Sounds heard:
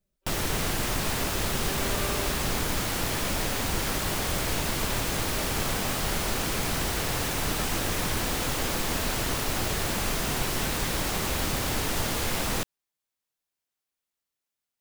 bowed string instrument, musical instrument, music